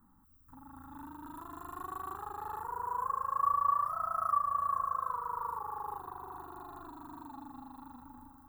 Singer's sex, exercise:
female, scales